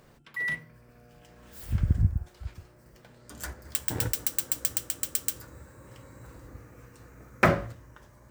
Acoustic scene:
kitchen